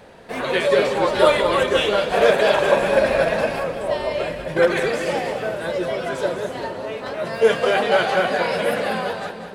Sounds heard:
laughter, human voice